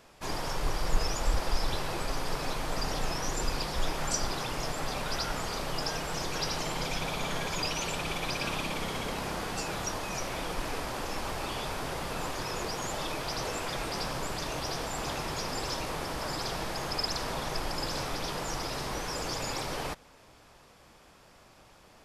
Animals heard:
Cabanis's Wren, Hoffmann's Woodpecker